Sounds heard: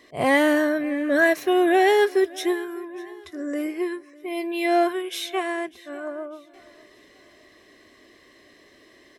female singing, human voice, singing